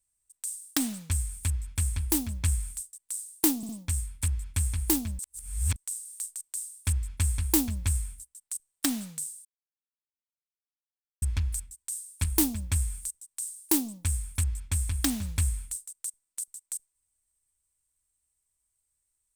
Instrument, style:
drum kit, hiphop